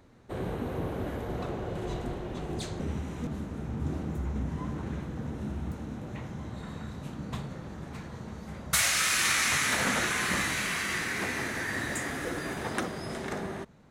Paris Commuter Train, outside and inside 2
City of Paris, Commuter Train, from outside and inside (no. 2)